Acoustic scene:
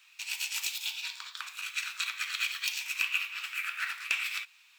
restroom